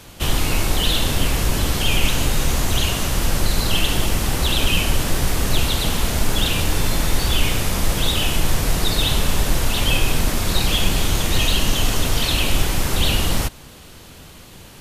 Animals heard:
Black-and-white Warbler, Red-eyed Vireo